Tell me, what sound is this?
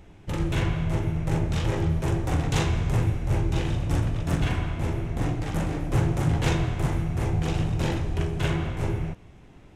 Monk in the wind - Drums Ethno Choir Monk Voice Drone World Hum Action Dark Cinematic Music Surround
120bpm, Action, Ambient, Atmosphere, Chant, Chants, Choir, Cinematic, Dark, Drone, Drum, Drums, Ethno, Film, Hum, Monk, Movie, Music, Soldiers, Surround, Thriller, Travel, Voice, War, Warriors, World